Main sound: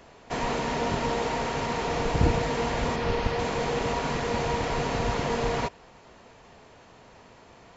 fan